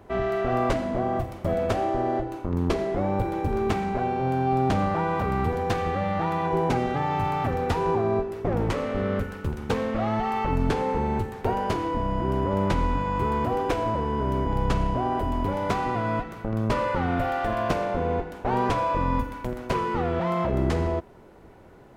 Output from an Analog Box circuit I built (a jambot): all sounds, instruments, controls, rhythms, etc., are performed by the native circuit itself. I did mix and perhaps do a bit of mastering in Cool Edit Pro afterward, but otherwise the FX are also done by the Analog Box circuit. This is actually a mix from 2 or 3 different variations starting with the same random seed. Toward the end, the version with the "vocoder" (emphasizing some formant frequencies chosen at random) wasn't quite that long so I faded it out, so you're left with a different sound there. This isn't perhaps long enough for some purposes, but I have the circuit handy and could generate whatever length anyone requires. Consider this a teaser. Sure, it's not quite what you might get out of a truly musical automaton like Band in a Box, but hey, this is a low-level circuit! I thought the overall sound of this was unusual enough to deserve a listen, so I posted just a piece of it.
synthetic, music